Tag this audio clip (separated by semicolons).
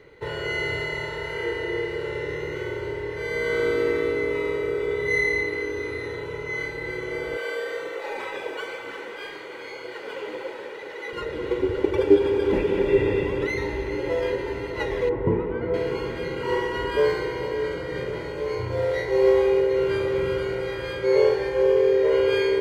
soundscape; synthesized; metallic; abstract; resonant; Alchemy